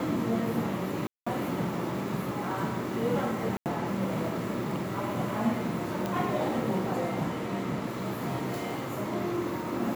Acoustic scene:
crowded indoor